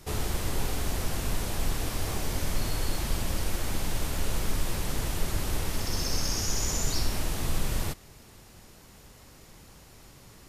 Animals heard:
Black-throated Green Warbler, Northern Parula